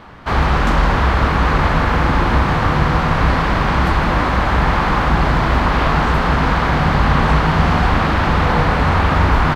Binaural ambience outdoor alley patio next to highway
8.5 minutes of sitting on a patio next to busy I-35 at night. 'Binaural'-esque rig using micbooster clippy lavs stuck into silicone ears into a Zoom H6.
primo, street, field-recording, micbooster, cars, road, street-noise, alley, interstate, binaural, turnpike, city-noise, overpass, noise, ambience, wind, em272, stereo, urban, patio, highway, traffic, city, clippy, outdoor